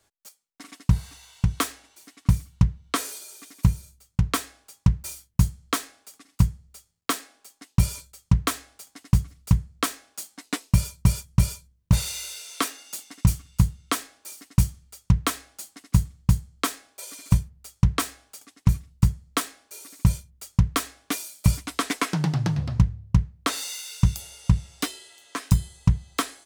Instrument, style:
drum kit, rock